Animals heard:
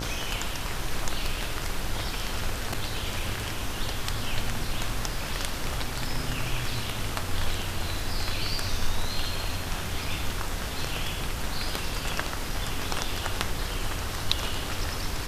Black-throated Blue Warbler, Eastern Wood pewee, Red-eyed Vireo